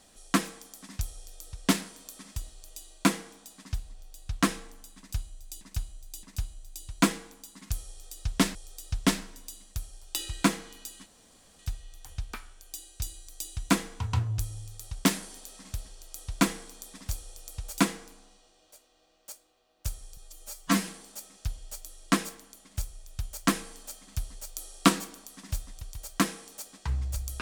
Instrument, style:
drum kit, rock